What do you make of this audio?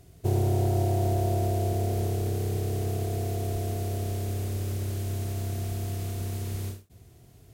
Tape Piano 1
Lo-fi tape samples at your disposal.
Jordan-Mills, collab-2, lo-fi, lofi, mojomills, piano, tape, vintage